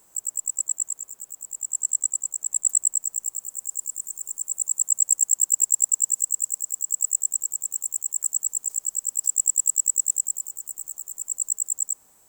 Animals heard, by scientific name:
Gryllodes sigillatus